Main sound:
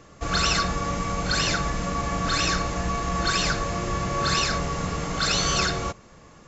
slide rail